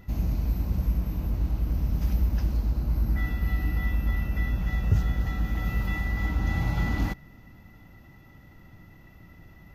A freight train passing a railroad crossing on a local highway. Whistle and crossing gate sounds can be heard, too.